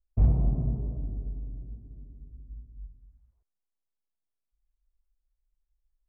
large searchlight turning on in medium outdoor space. to make effect sound closer increase low-end. 6-channel surround.